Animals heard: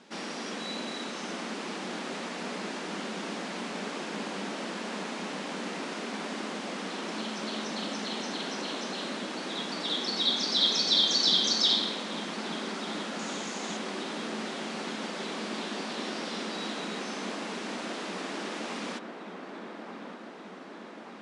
Black-throated Green Warbler, Hermit Thrush, Ovenbird